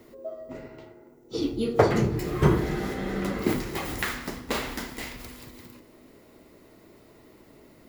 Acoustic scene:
elevator